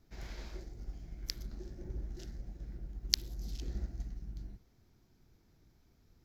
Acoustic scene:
elevator